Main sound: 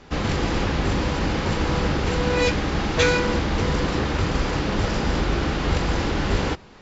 slide rail